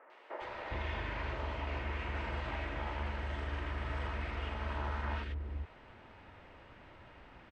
Long clip of helicopter flying in, landing, and taking off again. I left a lot before and after so you can fade it in and out as much as you want. Used iZotope RX5 to remove loud bird sounds during the main portion of the helicopter sound.
helicopter, landing, take-off